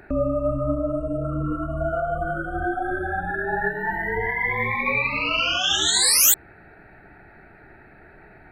Warp Speed!
My interpretation of the Starship Enterprise engines
Buildup, Enterprise, Spaceship, Swell, Warp, Warp-Speed